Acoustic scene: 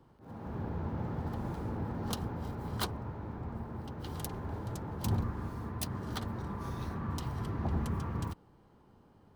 car